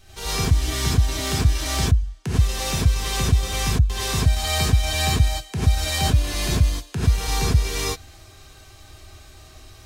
melody loop mix 128 bpm dance created in fl studio.
Electro, Music, Bass, 128, House, bpm, mix, Kick, Loop, EDM, Drum, Dance, Melody